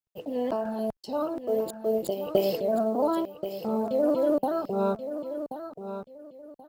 Vocal Chops, Female Dry
The same chops that I posted forever ago, except without the reverb. I left the autotune because it's integral to the sound I'm going for (and the original was sung in a totally different key, haha.) doesn't contain harmony this time.
chops, pitched, voice, dry, vox, woman, sample, autotune, vocal, chop, melody, English, 115-bpm, female